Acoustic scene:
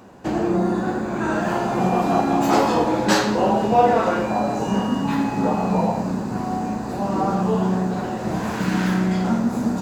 restaurant